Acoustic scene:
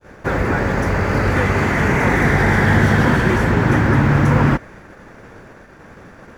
street